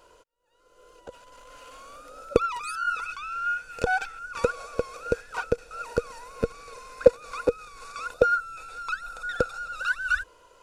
voice whine scream
scary air and whining noises made with the back of the throat
scary, MTC500-M002-s13, scream, whine, strange